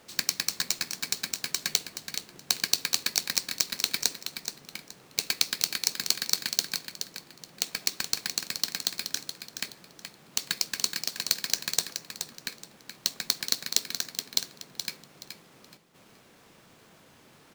mySound GWAEtoy felt tip pens
Etoy, colour, mySound, texture